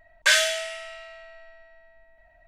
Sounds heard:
gong, percussion, musical instrument, music